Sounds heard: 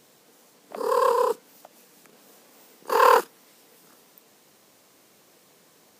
cat, domestic animals and pets, animal